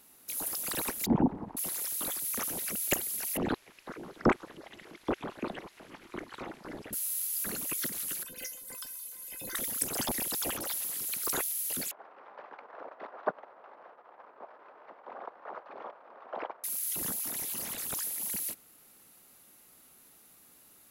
This sample is part of the “Wind” sample pack. Created using Reaktor from Native Instruments. This is some weird noise resembling water, but yet completely different.
soundscape, drone